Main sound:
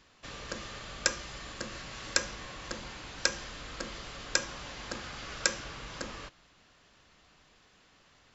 valve